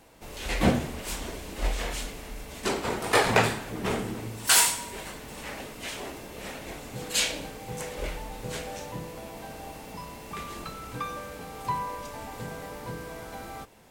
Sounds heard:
phone ringing, window open close